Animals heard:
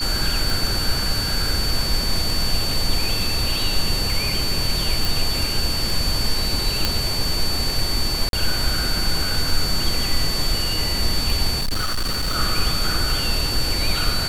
American Crow, Black-throated Green Warbler, Hermit Thrush, Red-eyed Vireo, Scarlet Tanager